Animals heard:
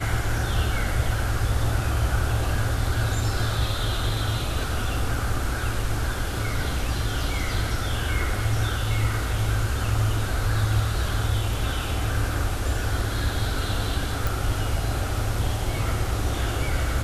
American Crow, Black-capped Chickadee, Northern Cardinal